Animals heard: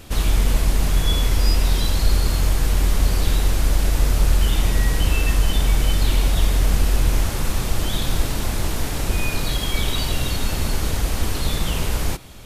Blue-headed Vireo, Hermit Thrush